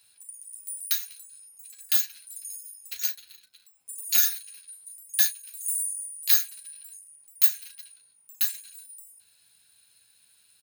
This is an ensemble of bells. Four different bells were used here. All small bells but with nice sounds.
I used this sound in the production of the album NEXT.
jingle, tinkle, percussion, ambient, bells, high, soft